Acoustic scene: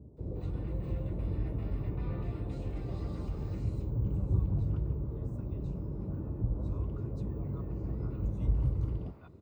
car